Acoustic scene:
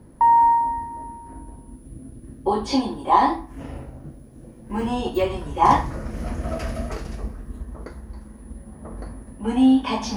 elevator